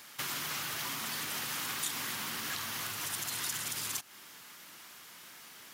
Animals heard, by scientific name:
Gomphocerippus rufus